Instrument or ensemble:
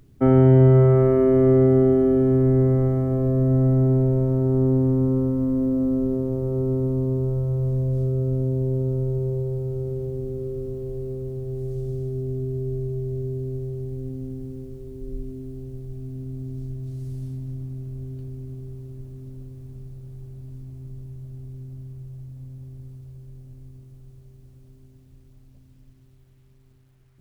grand piano